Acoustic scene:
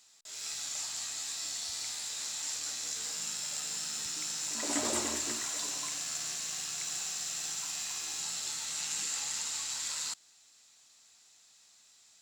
restroom